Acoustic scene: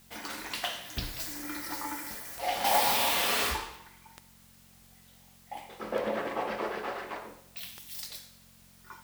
restroom